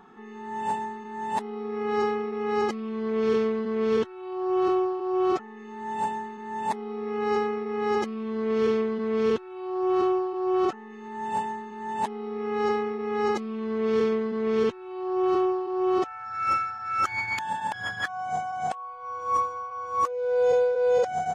reversed free EVM grand piano
piano, melodic, reversed, relaxing, soft